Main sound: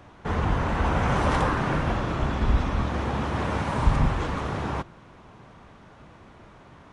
car